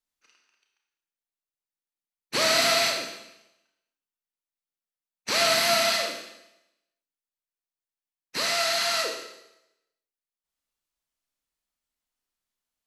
Straight die grinder - Atlas Copco g2412 - Start 4
Atlas Copco g2412 straight die grinder started four times.
4bar, atlas-copco, crafts, labor, pneumatic-tools, work